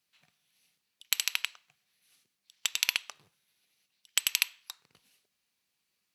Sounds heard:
ratchet and pawl, tools, mechanisms